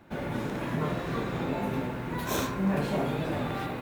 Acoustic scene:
cafe